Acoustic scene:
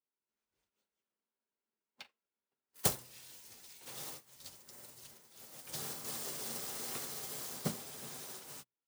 kitchen